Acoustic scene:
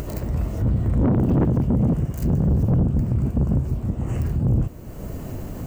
residential area